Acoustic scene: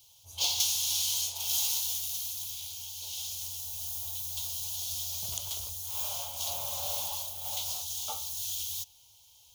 restroom